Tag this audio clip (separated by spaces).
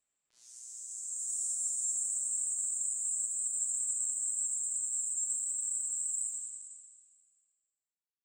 machine reaktor ambient multisample industrial